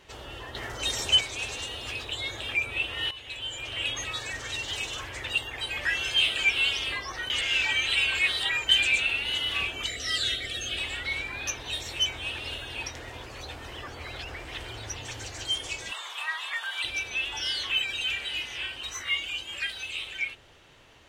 TB1 track08
This recording was done February 27th, 2009, on Sherman Island, California.
california, blackbirds, sherman-island